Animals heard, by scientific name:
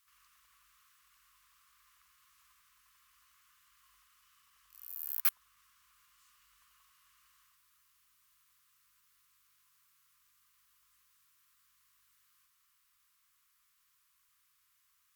Poecilimon nobilis